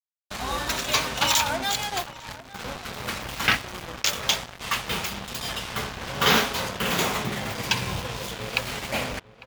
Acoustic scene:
restaurant